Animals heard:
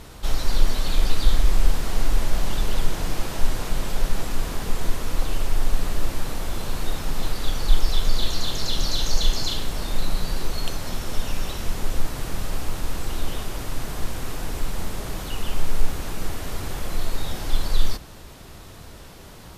Ovenbird, Red-eyed Vireo, Winter Wren